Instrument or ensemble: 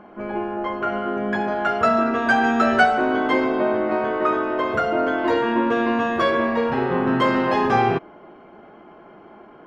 solo piano